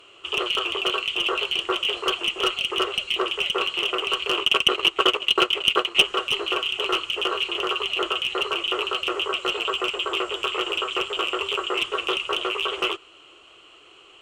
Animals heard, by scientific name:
Boana faber, Physalaemus cuvieri, Sphaenorhynchus surdus